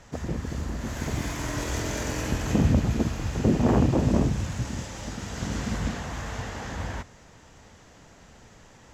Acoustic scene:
street